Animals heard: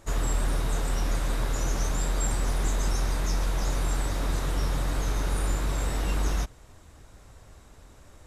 Steely-vented Hummingbird